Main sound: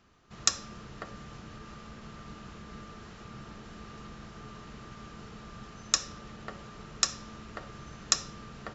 valve